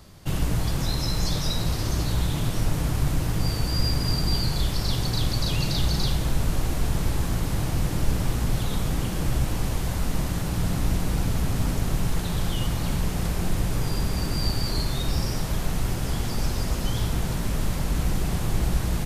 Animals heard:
American Goldfinch, Black-throated Green Warbler, Blue-headed Vireo, Ovenbird